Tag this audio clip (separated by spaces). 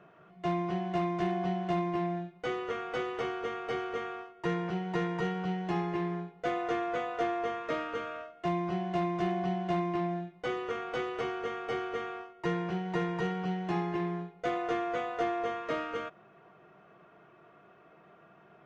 ditty annoying